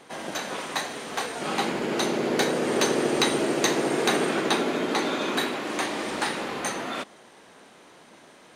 Ambiente - obra
workers sounds
MONO reccorded with Sennheiser 416